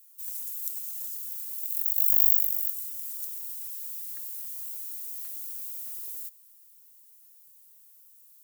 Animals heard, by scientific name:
Stenobothrus fischeri